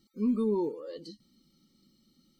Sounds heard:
female speech and woman speaking, speech, human voice